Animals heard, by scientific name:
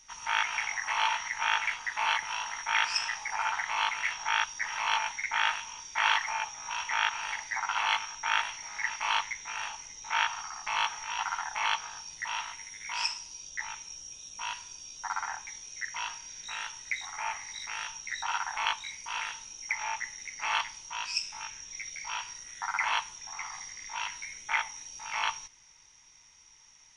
Dendropsophus minutus, Pithecopus azureus, Scinax fuscovarius